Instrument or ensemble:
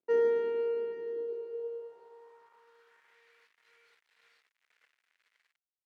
harpsichord